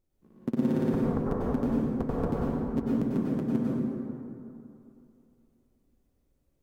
My loop made few days ago processed by SFX Machine, dblue Glitch and filters